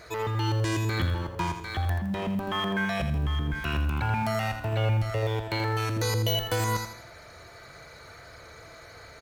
This loop has been created using program garageband 3 using theSynthesizer Stepper of garageband 3
stepper, synt